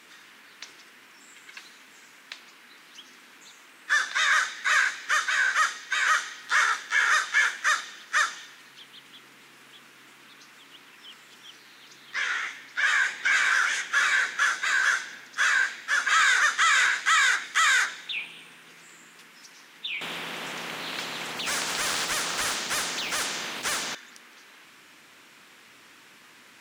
ANML M Ext Crow Calls Single1
More crows in my Los Angeles neighborhood.
Recorded with: Sanken CS-1e, Sound Devices 702t
birds, city, crow, field-recording, wildlife